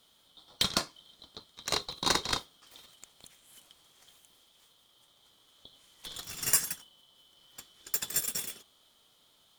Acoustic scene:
kitchen